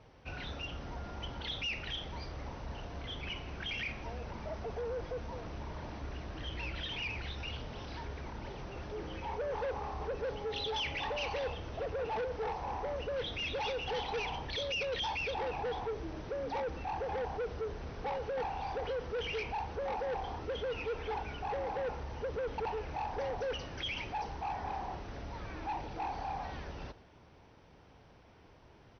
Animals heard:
Common Bulbul, Lawrence's Goldfinch, Red-eyed Dove, Ring-necked Dove